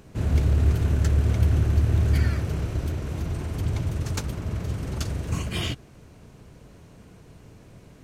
Thailand truck minibus int throaty driving real bumpy various + slow to stop and shut off, and indistinct bg voices